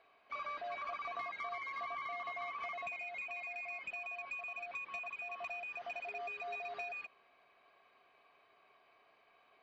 Unidentified signal. maybe several automatic morse stations (any radio operator in the room?)
electronic, radio, morse, shortwave, dxing